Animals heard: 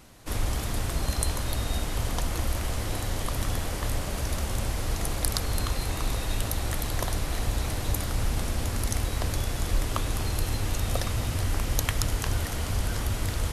American Crow, Black-capped Chickadee